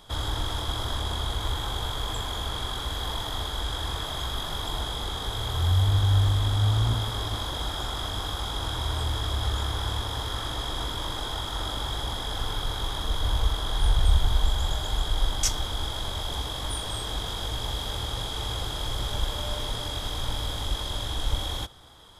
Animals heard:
Black-capped Chickadee, Gray Catbird, unidentified bird